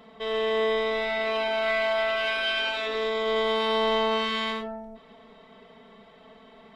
Violin - A3 - bad-timbre
Part of the Good-sounds dataset of monophonic instrumental sounds.
instrument::violin
note::A
octave::3
midi note::45
good-sounds-id::3826
Intentionally played as an example of bad-timbre
single-note, multisample, neumann-U87, good-sounds, A3, violin